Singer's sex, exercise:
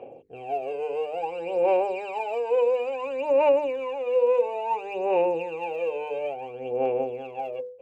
male, scales